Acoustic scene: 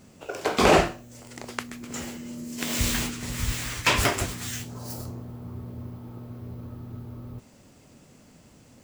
restroom